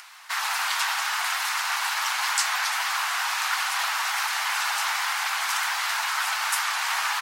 Ambience, Rain, Heavy, C
Raw audio of a heavy rain storm (with one instance of distant thunder at 1:34). This was recorded in Callahan, Florida.
An example of how you might credit is by putting this in the description/credits:
Raining, Downpour, Ambiance, Rain, Storm, Droplets, Heavy, Water, Torrential, Shower, Ambience